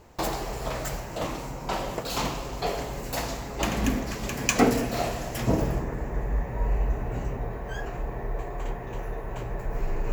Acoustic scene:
elevator